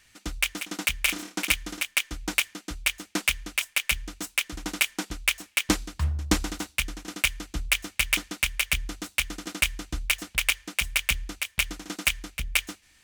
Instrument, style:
drum kit, neworleans